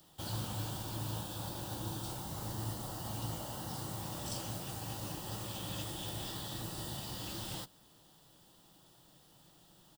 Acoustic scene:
residential area